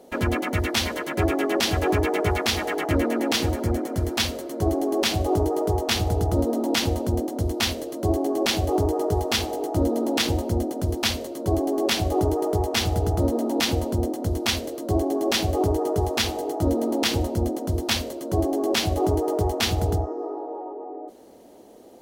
fun dancetrack
Simple little dance track I created with reason. The water sound in the beginning I got from another user on this site. All the other sounds are from reason software.
dance, chill, simple, fun